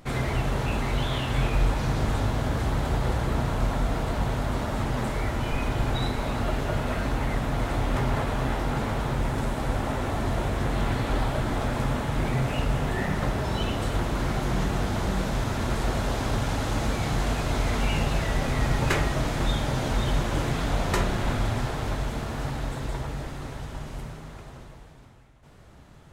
Recording by my Neumann TLM102 inside room, near opened window